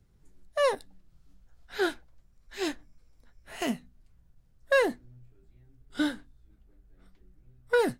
A happy expression.
surprise, foley, female